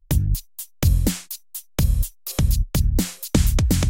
On Rd loop 2
Can be used with On Rd loop 1 to create a simple but decent drum beat.
8-bar, drum, hip, hop, loop, on-road